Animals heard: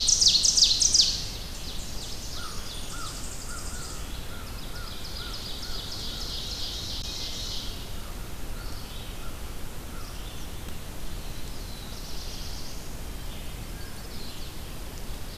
American Crow, Black-throated Blue Warbler, Chestnut-sided Warbler, Ovenbird, Red-eyed Vireo, Tennessee Warbler